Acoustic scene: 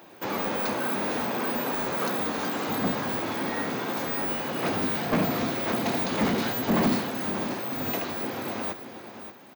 bus